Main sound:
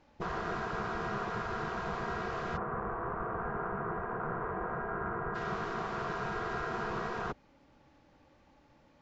fan